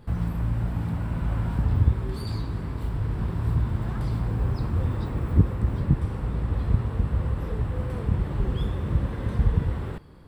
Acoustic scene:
residential area